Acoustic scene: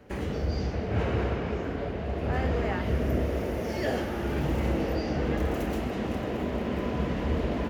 subway station